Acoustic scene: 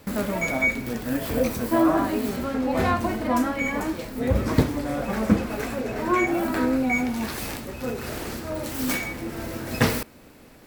crowded indoor